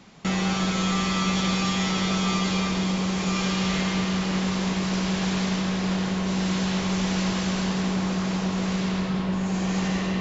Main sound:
pump